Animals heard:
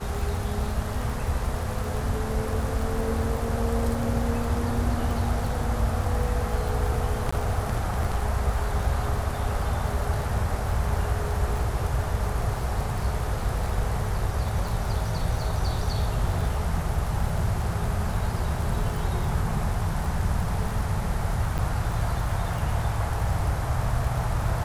Ovenbird